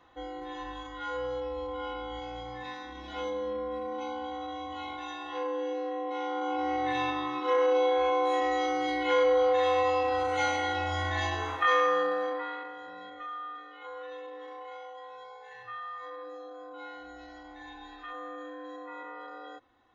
church ringing
church bell in Naro-Fominsk (Russia)